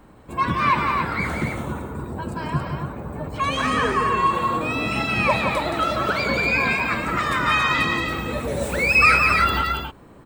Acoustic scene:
park